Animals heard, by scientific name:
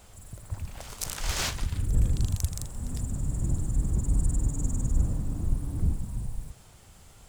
Psophus stridulus